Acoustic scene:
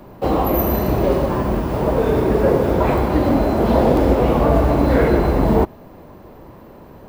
subway station